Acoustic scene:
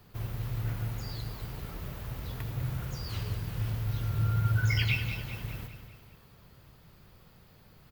park